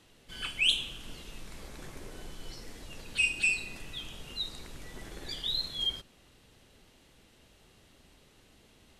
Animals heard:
Iiwi